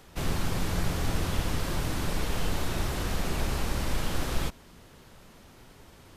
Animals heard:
Scarlet Tanager